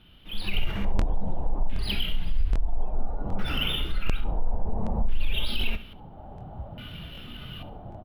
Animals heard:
American Crow, Eastern Wood pewee, Red-eyed Vireo